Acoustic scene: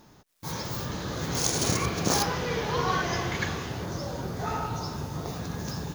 residential area